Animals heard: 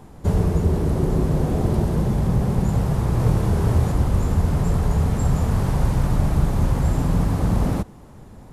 Black-capped Chickadee